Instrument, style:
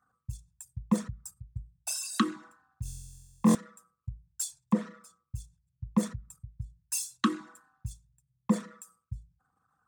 drum kit, funk